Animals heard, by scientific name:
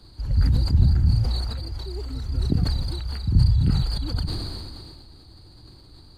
Gryllus campestris